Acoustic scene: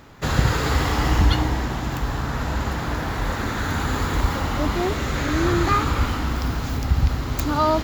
street